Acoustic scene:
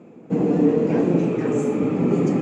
subway station